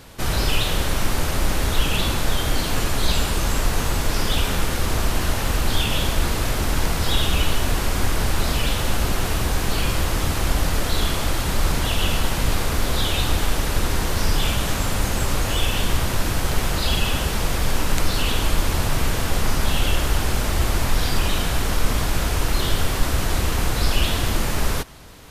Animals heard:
Blackburnian Warbler, Red-eyed Vireo